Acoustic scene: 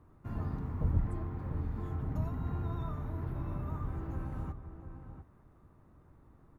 car